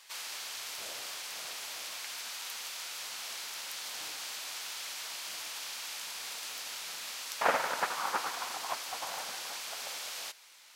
Recorded with my old Zoom H2 in my backyard. 10:00 pm 10/07/2014